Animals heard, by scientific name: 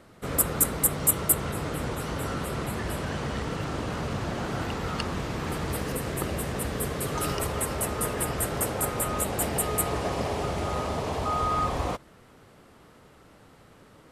Yoyetta celis